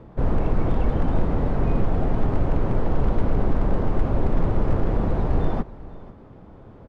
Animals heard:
Swainson's Thrush, Winter Wren